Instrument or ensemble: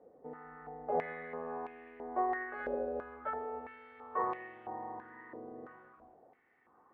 solo piano